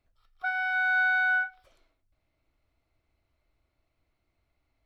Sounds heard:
wind instrument and woodwind instrument, musical instrument, music